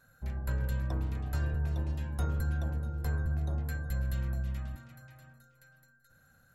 Hmasteraz GL-01 GangTribe D
Same loop without bass or percs. Made in FLStudio 6.